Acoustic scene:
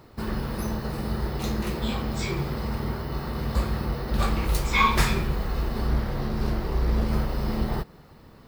elevator